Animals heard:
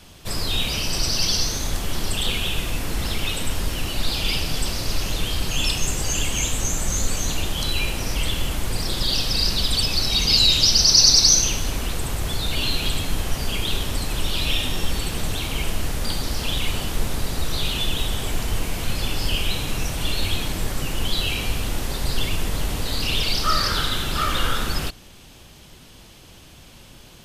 American Crow, Black-and-white Warbler, Black-throated Blue Warbler, Black-throated Green Warbler, Chestnut-sided Warbler, Hairy Woodpecker, Mourning Warbler, Red-eyed Vireo, Veery